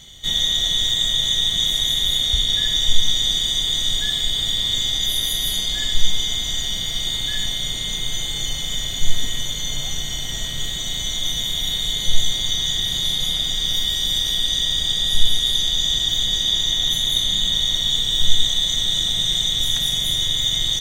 taman negara crickets and peeps
sounds of birds insects and miscellaneous rainforest creatures recorded in Malaysia's stunning Taman Negara national park. Uses the internal mic on my H4 Zoom.